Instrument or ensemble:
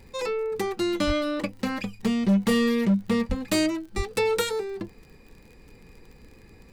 acoustic guitar